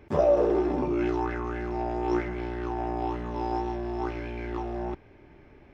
Recorded approx 5 seconds of simple tone on 5-ft didgeridoo